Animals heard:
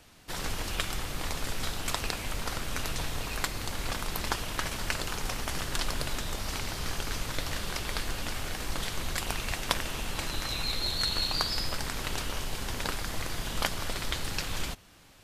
Yellow-rumped Warbler